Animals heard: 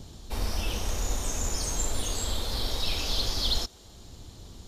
Blackburnian Warbler, Northern Parula, Ovenbird, Red-eyed Vireo